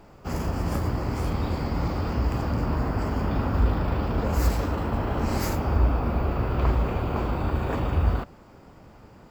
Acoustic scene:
street